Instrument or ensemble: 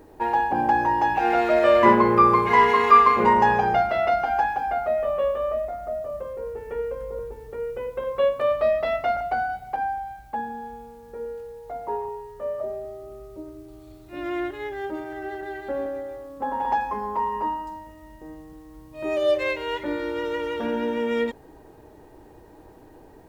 accompanied violin